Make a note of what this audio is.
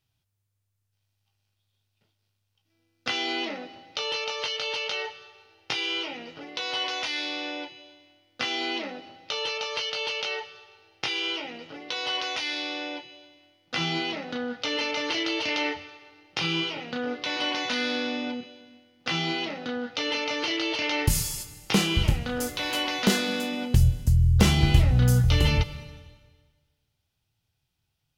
Funk-Rock-Improvisation
It`s a simple music experiment with AbletonLive where I playing on my custom electric-guitar some funk rhythm-chords and power distortion solo. Using drum samples and creating a bass party on my keyboard. Enjoy.
Key - Em.
Tempo - 90 bpm.
abletonlive, experimental, improvisation, improvised, instrumental, live, rock, solo